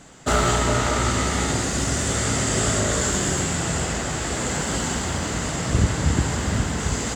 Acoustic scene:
street